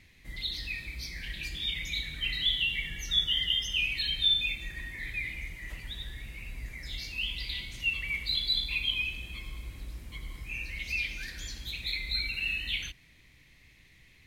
It was 5am in the morning when this blackcap song was recorded in May
2006, using once again the Sharp MD-DR 470H minidisk player and the
Soundman OKM II. Somehow blackcaps seem to be heard all the time this spring in Hanover. What a song!
binaural, blackcap, field-recording, song